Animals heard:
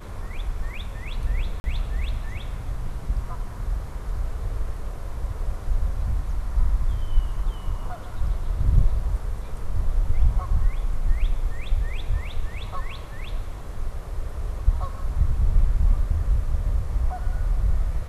Canada Goose, Northern Cardinal, Red-winged Blackbird